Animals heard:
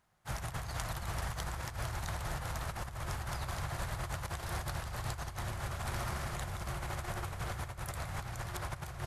American Goldfinch